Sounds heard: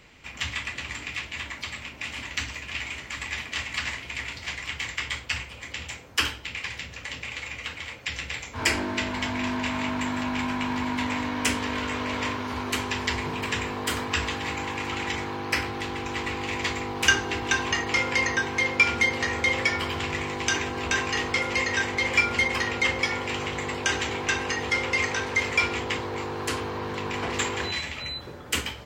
coffee machine, keyboard typing, phone ringing